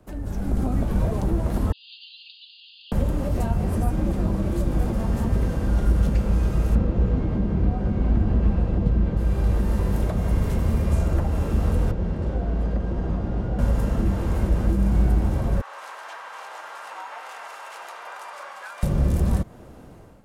Tram indoor
indoor, rail, transport, travel